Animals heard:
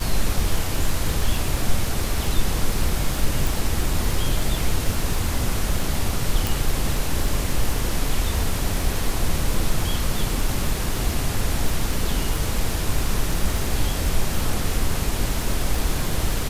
Black-throated Green Warbler, Red-eyed Vireo